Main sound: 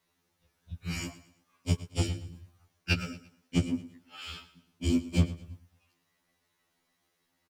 throat clearing